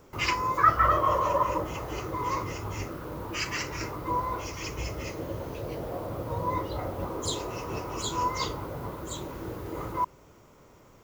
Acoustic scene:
park